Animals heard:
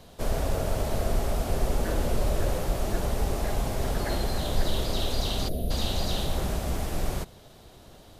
Ovenbird, Red-winged Blackbird